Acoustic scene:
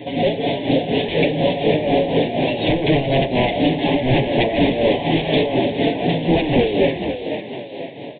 restaurant